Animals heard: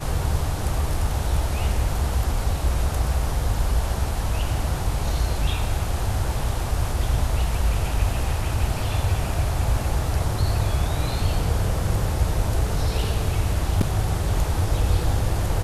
Eastern Wood-Pewee, Great Crested Flycatcher, Red-eyed Vireo